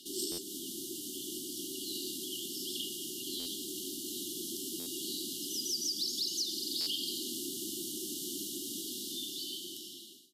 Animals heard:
Chestnut-sided Warbler, Pine Warbler, Red-eyed Vireo, Veery, Wood Thrush